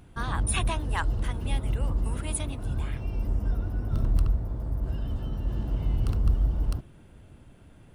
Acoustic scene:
car